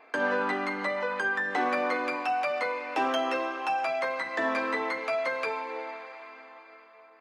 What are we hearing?
Pinao Melody G Major
Piano melody in G Major